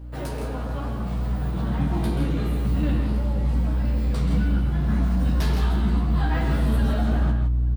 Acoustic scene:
crowded indoor